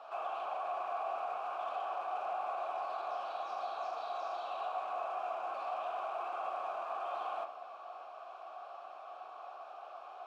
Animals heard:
Ovenbird, Red-eyed Vireo